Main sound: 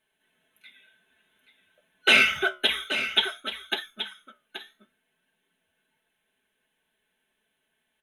cough